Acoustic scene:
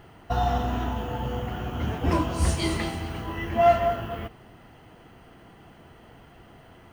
park